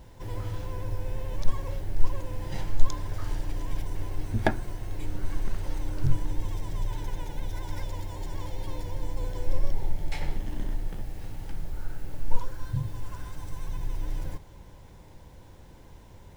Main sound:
mosquito